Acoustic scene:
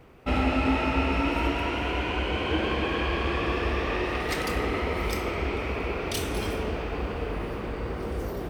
subway station